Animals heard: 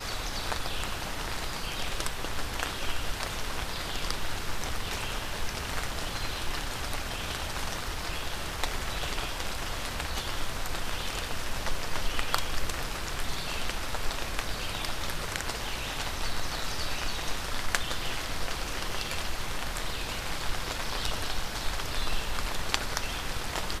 Ovenbird, Red-eyed Vireo